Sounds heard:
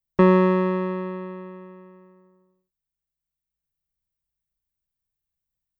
piano, keyboard (musical), musical instrument, music